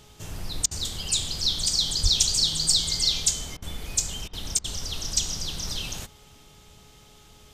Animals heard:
Eastern Chipmunk, Hermit Thrush, Ovenbird, Red-eyed Vireo